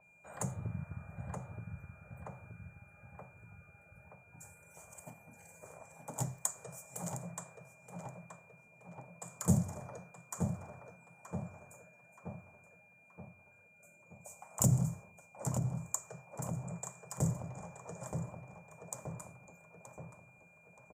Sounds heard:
door open close, footsteps, window open close